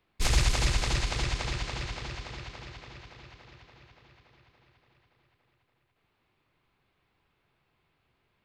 a abstract explosion sound, with a repeating dissipating wave